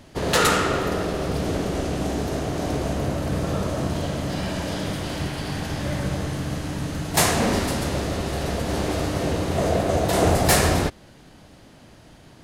Two minutes of industrial sounds recorded in factory.
Two hours more of this recording available on request.